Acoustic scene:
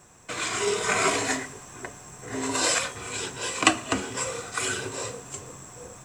kitchen